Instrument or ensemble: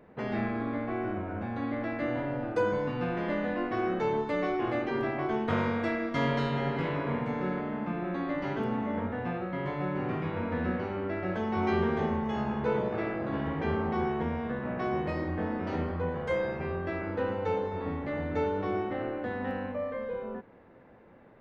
solo piano